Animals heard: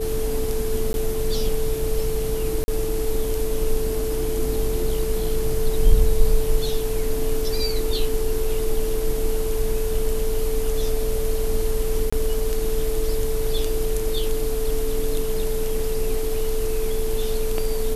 Hawaii Amakihi